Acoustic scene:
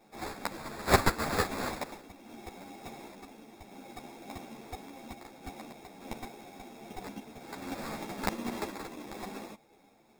car